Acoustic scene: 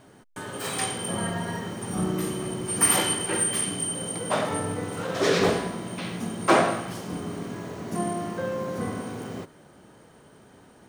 cafe